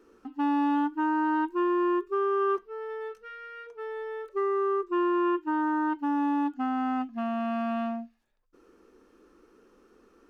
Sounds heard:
wind instrument and woodwind instrument, musical instrument, music